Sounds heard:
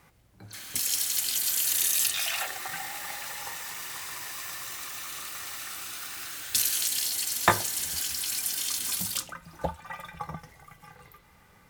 fill (with liquid), sink (filling or washing), liquid, domestic sounds and home sounds